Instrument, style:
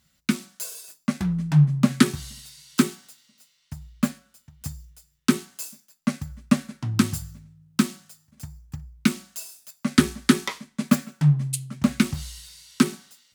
drum kit, soul